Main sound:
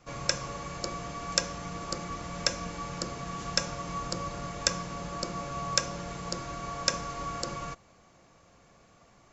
valve